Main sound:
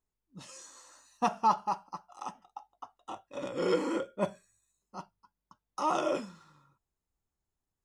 laughter